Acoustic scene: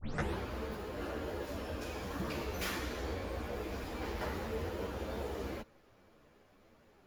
elevator